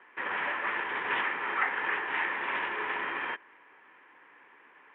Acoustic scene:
restroom